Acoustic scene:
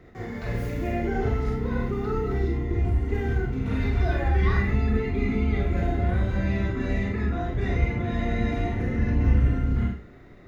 car